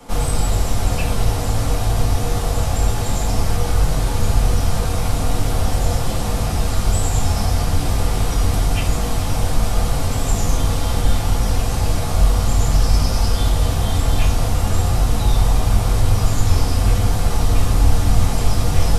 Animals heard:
Black-capped Chickadee, Common Grackle